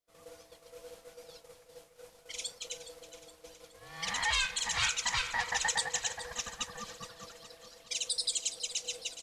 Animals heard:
Chinese Hwamei, Erckel's Francolin, Hawaii Amakihi, Warbling White-eye, Wild Turkey